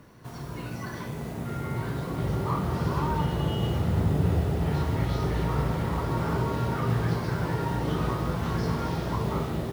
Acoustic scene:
elevator